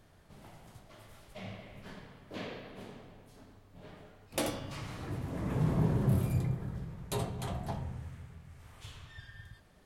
Noisy Old Elevator
Riding an old and noisy Freight-Elevator.
The door closes loudly, the mechanism makes a bunch of noise as the elevator moves upwards until it reaches its destination and the doors open again, followed by a running person's footsteps echoing though a hallway and a door falling shut.
Metal, Engine, Generator, Freight-Elevator, Noise, Doors, Freight, Industrial, Weight, Factory, Noisy, Squeak, Shaking, Elevator, Turbine, Rust